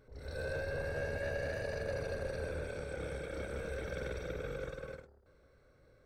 monster roar
roaring of a creature, sounds so angry.
creature, monster, roar, giant